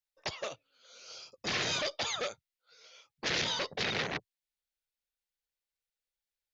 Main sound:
cough